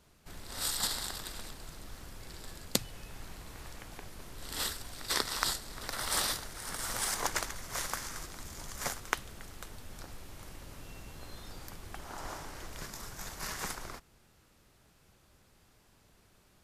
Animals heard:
Hermit Thrush